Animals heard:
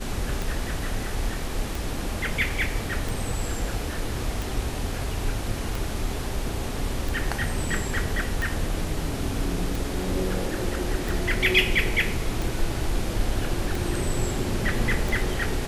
American Robin